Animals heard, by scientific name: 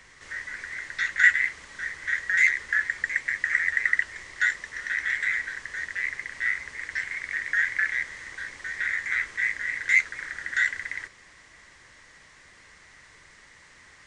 Boana bischoffi